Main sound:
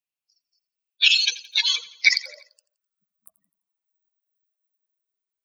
cough